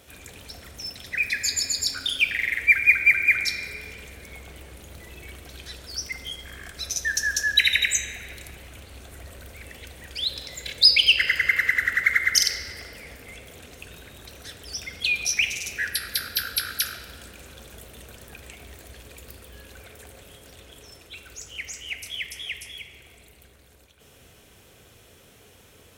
nightingale brook mix
Remix of two different recordings: Nightingale singing in a forest at springtime and the sound of a small brook in the mountains. Fine for some minutes of recreation.
relax, meditation, birdsong, ease, brood, chill, contemplate, meditate, forest, brook, nightingale, chill-out